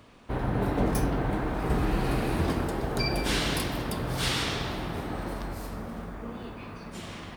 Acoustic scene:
elevator